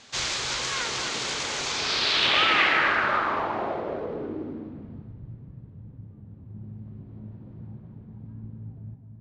This is the sound of Weymouth beach approaching dusk, recording the sea gently encroaching further inward.